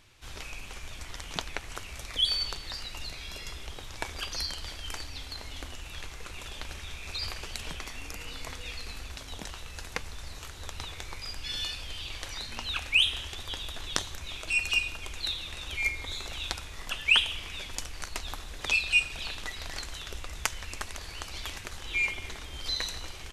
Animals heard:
Iiwi